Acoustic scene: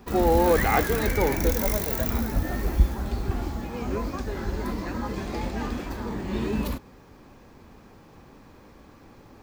park